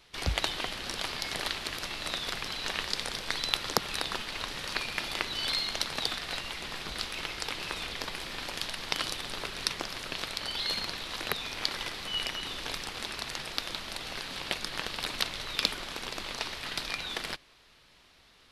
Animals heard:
Iiwi